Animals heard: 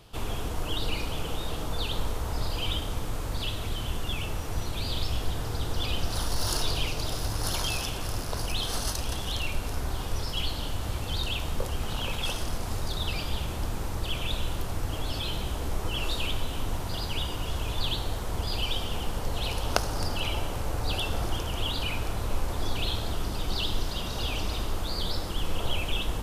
Ovenbird, Red-eyed Vireo